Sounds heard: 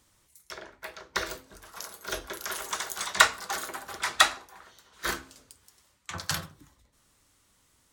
door open close, keychain